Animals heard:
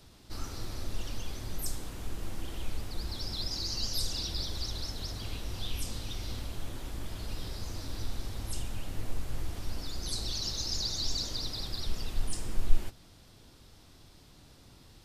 American Crow, Chestnut-sided Warbler, Eastern Chipmunk, Indigo Bunting, Ovenbird, Red-eyed Vireo